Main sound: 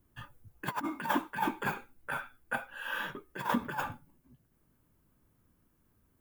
cough